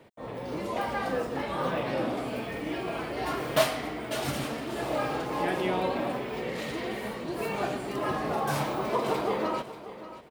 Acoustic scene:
cafe